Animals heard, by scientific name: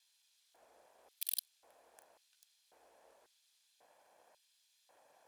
Pholidoptera littoralis